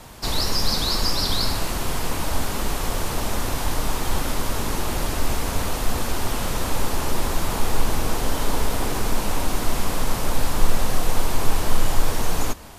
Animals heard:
Brown Creeper, Common Yellowthroat